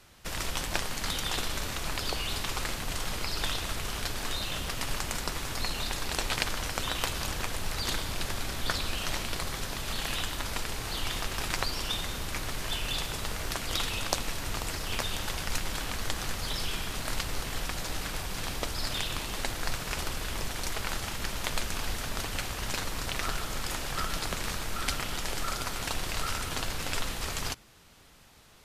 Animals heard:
American Crow, Red-eyed Vireo